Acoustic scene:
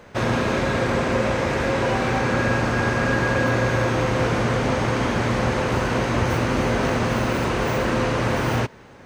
subway station